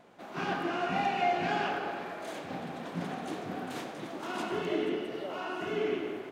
20120329 strike.06.closeup
people shouting slogans against the government during a demonstration. Recorded in Seville on March 29th 2012, a day of general strike in Spain. Soundman OKM mic capsules into PCM M10 recorder
capitalism, crowd, field-recording, manifestation, people, protest, rights, slogan, spain, spanish, street, strike, worker